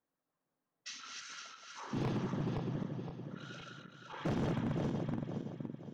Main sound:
sigh